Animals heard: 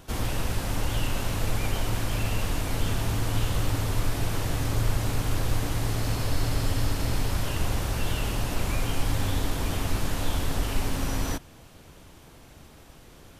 American Robin, Black-throated Green Warbler, Pine Warbler